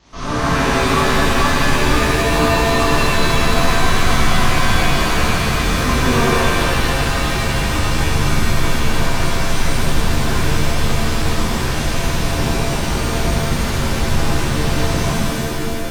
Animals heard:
Egyptian Goose